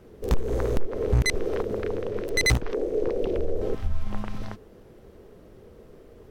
2-bar loop that is a combination of 3 samples: some bleeps, a dark pad, and some glitchy noise; made with processing in Audiomulch and Adobe Audition
sound-design, noise, 2-bars, pad, loop, glitch, bleep, rhythmic, processed